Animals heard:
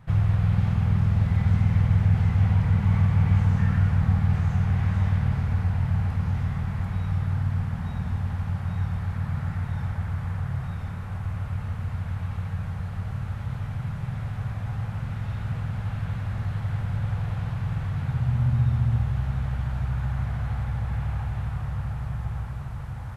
Blue Jay